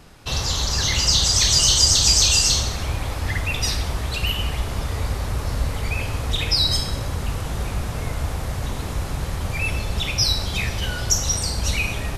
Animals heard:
Gray Catbird, Ovenbird